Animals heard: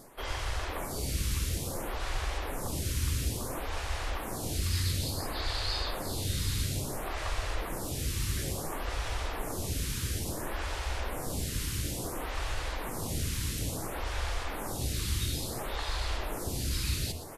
Common Yellowthroat, Gray Catbird